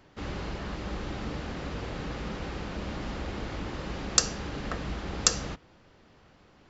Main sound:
valve